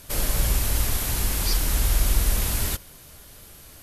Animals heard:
Hawaii Amakihi